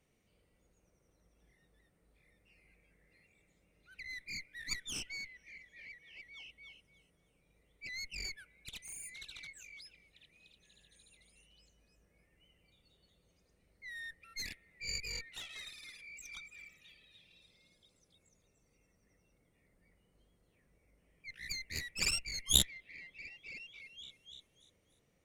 easter morning blackbird 07 04 09
Blackbird singing on the top of our roof early in the Easter morning at 5.40 am. in Cologne, Germany, other blackbirds building the background choir. With a bit of typical traffic grumble like in every big town. Vivanco EM35 with preamp into Marantz PMD671.
mirlo, nature, mustarastas, ambient, morning, town, birdsong, koltrast, turdus-merula, field-recording, merel, solsort, dawn, merle-noir, bird, svarttrost, mirlo-comun, amsel